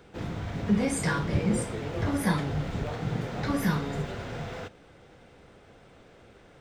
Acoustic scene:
subway